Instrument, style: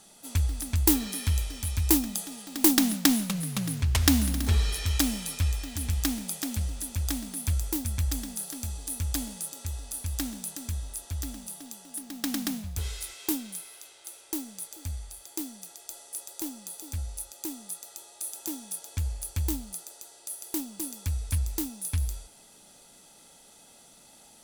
drum kit, jazz